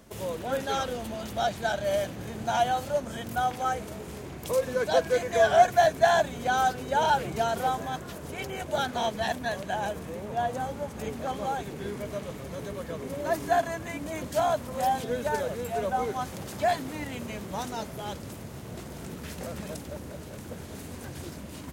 South African University Ambience EXT [University of Johannesburg]